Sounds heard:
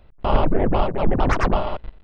scratching (performance technique), musical instrument, music